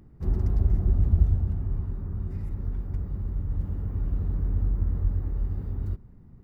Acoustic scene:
car